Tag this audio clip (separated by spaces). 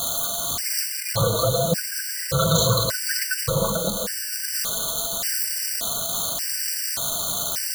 Monster Growl